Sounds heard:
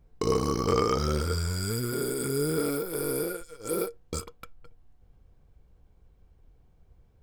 burping and eructation